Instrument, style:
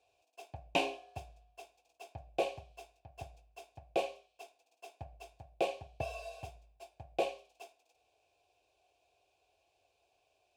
drum kit, hiphop